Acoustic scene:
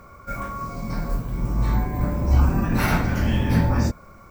elevator